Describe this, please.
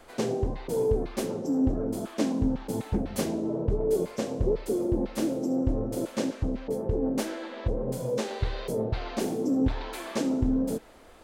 Proof of concept that a musical loop with lots of instruments can still be processed into something very different and usable in a different musical context.
Used luckylittleraven's loop:
Applied a "fake sequenced filter" - I really just manually chopped up the loop in Ableton Live and split the slices through 3 channels. MAin channel with an autofilter (bandpass filter with LFO controlled frequency)+ 2 secondary slices where I sent only a few slices. The secondary channels are panned left and right and have only a static 3 band EQ with bass and trebble cut out and different settings for centre frequency.
I grouped these channels and on top I applied an EQ to cut out the bassdrum ~50-60Hz and a flanger.
Separate channel with a basic drum pattern.
Aux channels with ping-pong delay and reverb for a bit of space.